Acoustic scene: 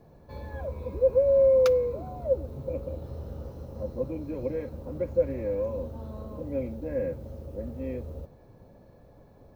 car